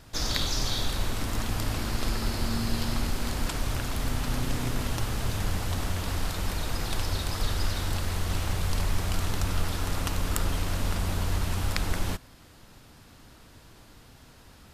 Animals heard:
Ovenbird, Pine Warbler